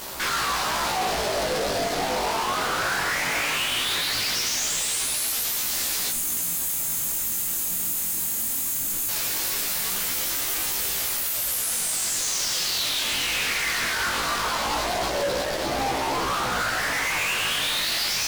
Some effect. Something like wind or train?